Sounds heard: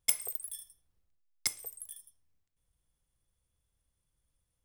shatter, glass